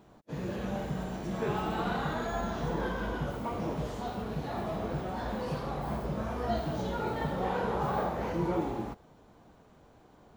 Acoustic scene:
cafe